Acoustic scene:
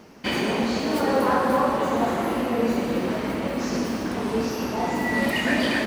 subway station